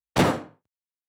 Getting hit in a video game. Overprocessing an own recording.
Edited with Audacity.
Plaintext:
HTML:
adventure, hit, pain